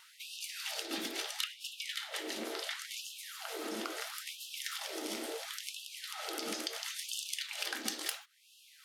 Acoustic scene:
restroom